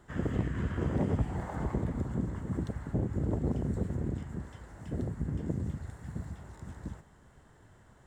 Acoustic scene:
street